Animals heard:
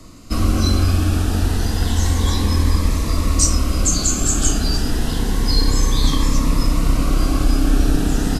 Orange-billed Nightingale-Thrush